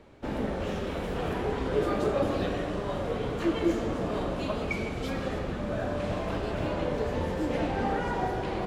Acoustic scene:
crowded indoor